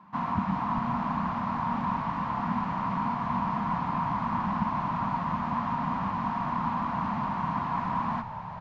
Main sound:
fan